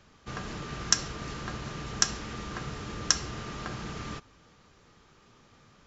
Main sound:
valve